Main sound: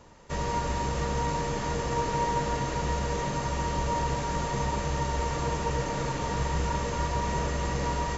fan